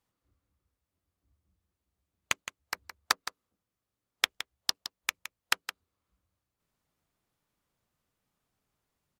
Claps04 FF051
1 person clapping, rhythmic, hollow sound, medium tempo, low energy
claps, clap-variations